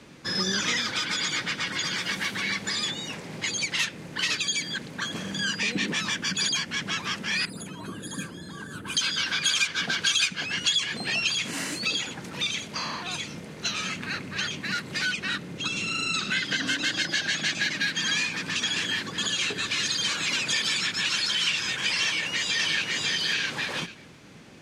20160302 14.bird.colony
Bird screechings near a colony of Phalacrocorax magellanicus + Sea Lion growling (0:17) + some talk and breaking waves. Recorded near an island on Beagle Channel near Ushuaia (Tierra del Fuego, Argentina) using Soundman OKM capsules into FEL Microphone Amplifier BMA2, PCM-M10 recorder.